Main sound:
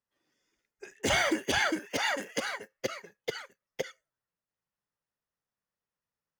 cough